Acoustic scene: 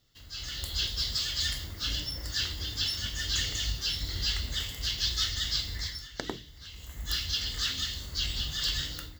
park